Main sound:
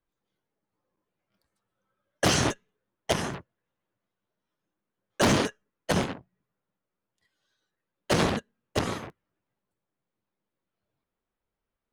cough